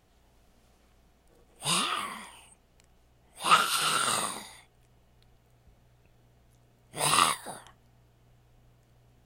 Recordings of me making some zombie sounds.